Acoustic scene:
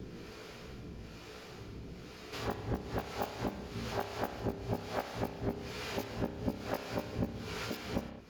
kitchen